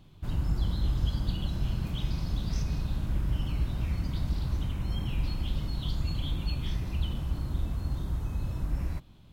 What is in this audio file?
Suburban ambience - Moscow region, distant train pass-by, birds, airplane pass-by, summer
Roland R-26 OMNI mics